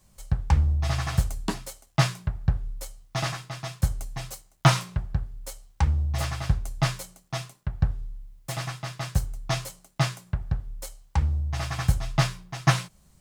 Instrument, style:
drum kit, rock